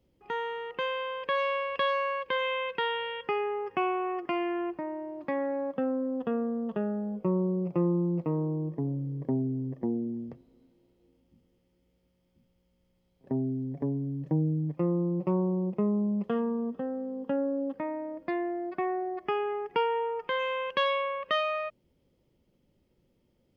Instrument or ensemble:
electric guitar